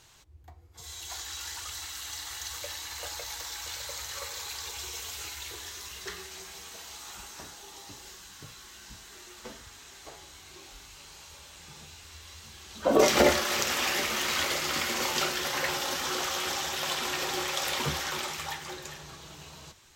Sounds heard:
footsteps, running water, toilet flushing